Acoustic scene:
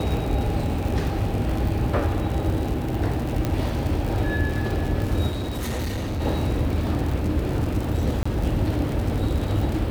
subway station